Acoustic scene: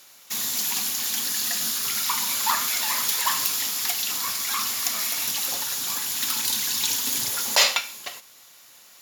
kitchen